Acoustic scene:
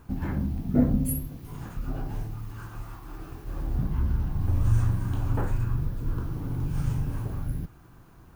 elevator